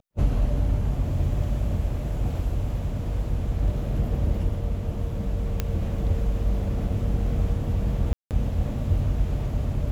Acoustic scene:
bus